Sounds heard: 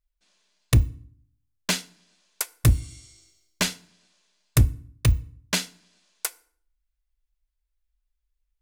drum kit, percussion, musical instrument, music